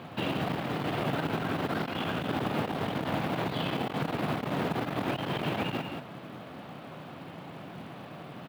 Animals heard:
Red-eyed Vireo, Scarlet Tanager